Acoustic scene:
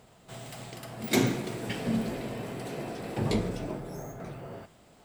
elevator